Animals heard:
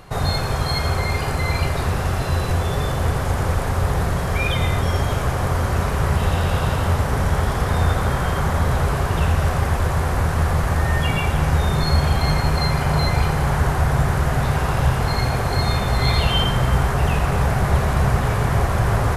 Blue Jay, Wood Thrush